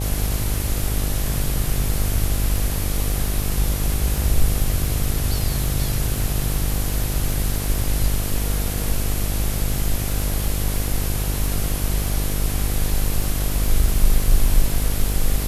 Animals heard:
Hawaii Amakihi